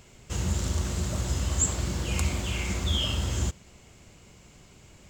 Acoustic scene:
park